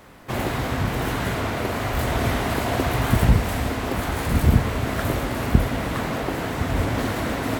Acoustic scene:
subway station